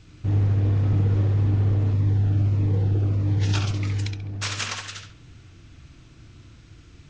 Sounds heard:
cutlery dishes, microwave